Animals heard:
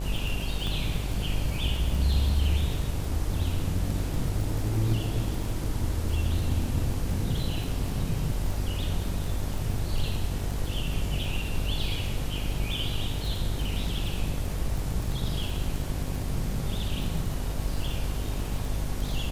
Blackburnian Warbler, Red-eyed Vireo, Scarlet Tanager